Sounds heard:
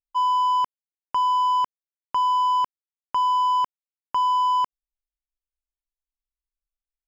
alarm